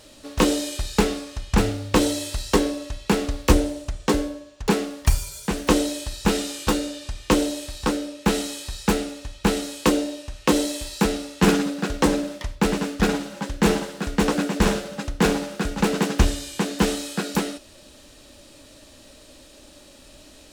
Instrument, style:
drum kit, jazz